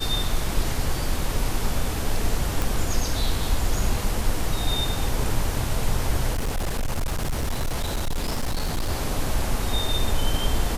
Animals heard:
American Goldfinch, Black-capped Chickadee